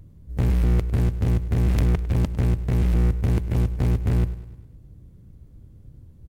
a basic low glitch rhythm/melody from a circuit bent tape recorder